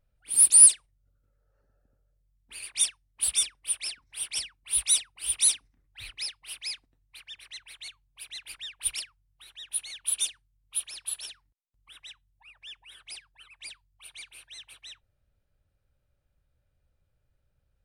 rubber ducky squeeze
Rubber ducky being squeezed.
Recorded with H5 Zoom with NTG-3 mic.
Please note: No rubber duckies were harmed in the making of the audio.
ducky, rubber, squeak, squeaker, squeeze, squeezing